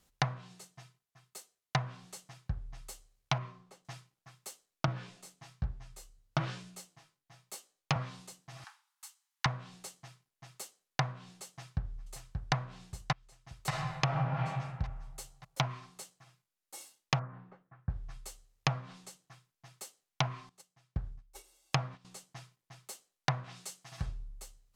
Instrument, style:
drum kit, country